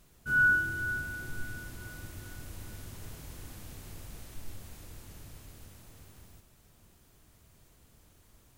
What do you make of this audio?
upright choiseul piano multisample recorded using zoom H4n
choiseul, multisample, piano, upright